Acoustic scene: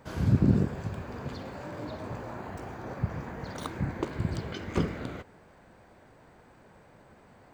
street